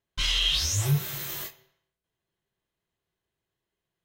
Sounds like a robot arm.
factory, industrial, machine, machinerey, mechanical, robot, robotic